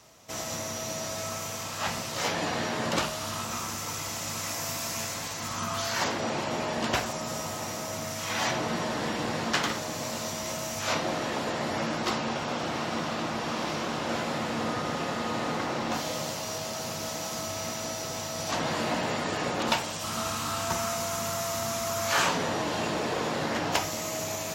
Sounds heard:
vacuum cleaner